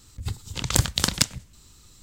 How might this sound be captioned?
Unfold a map
Unfolding a map
crumple, flip, fold, folding, map, newspaper, page, paper, reading, turn